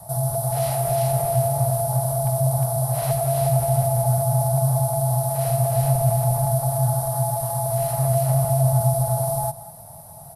4X low brushby
Cross fading highs over rumbling lows. It loops okay.
Just scraping a guitar string and adjusting it in Audacity.
brush, effect, pan, sfx, sound, sweep, swish, swoosh, whoosh